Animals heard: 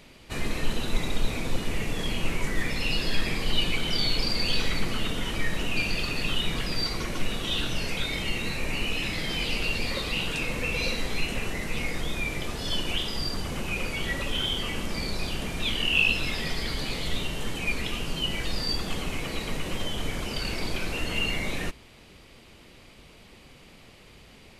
Apapane, Hawaii Creeper, Iiwi, Red-billed Leiothrix